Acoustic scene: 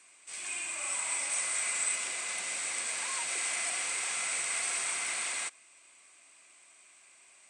subway station